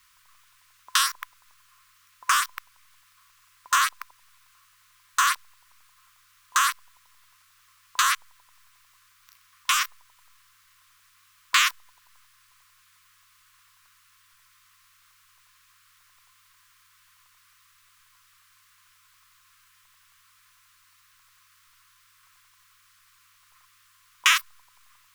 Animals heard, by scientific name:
Isophya modestior